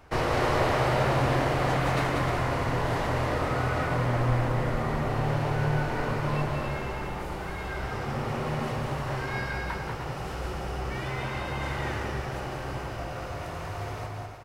Garbage truck passing with ambient noise
Garbage truck passing on the street with thumping metal noise, ambient noise, car honking and people talking. Recorded with Zoom H1.
Caminhão de lixo passando na rua com barulho de metal batendo, ruído ambiente, carro buzinando e pessoas falando. Gravado com Zoom H1
engine, rubbish, banging, truck, slamming, metal, garbage